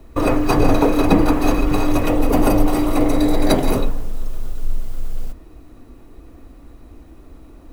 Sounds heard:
engine